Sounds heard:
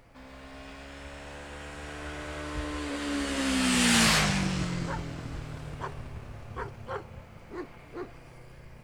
motorcycle, engine, motor vehicle (road), vehicle